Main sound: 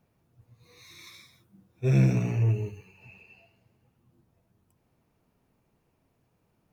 sigh